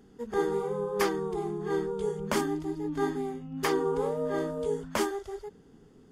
Loop NatureGoddess 02
A music loop to be used in storydriven and reflective games with puzzle and philosophical elements.
video-game, game, loop, gaming, sfx, indiegamedev, videogames, music-loop, indiedev, music, Philosophical, Thoughtful, gamedev, videogame, Puzzle, games, gamedeveloping